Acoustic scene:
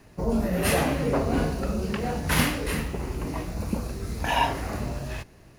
restaurant